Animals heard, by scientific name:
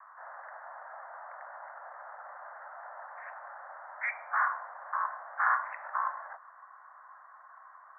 Dendropsophus minutus, Dendropsophus nanus, Scinax fuscovarius